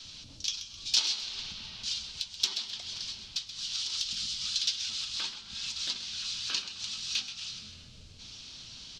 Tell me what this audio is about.
Trashcan Metal Hall
Trashcan/litterbin metal flap openened an closed. I did this in a big hall at school.
Recorded with Edirol R-1.